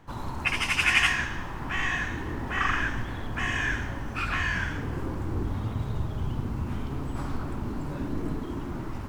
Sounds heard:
crow, bird, wild animals, animal